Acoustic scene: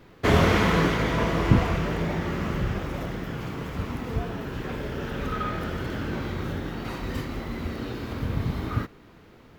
residential area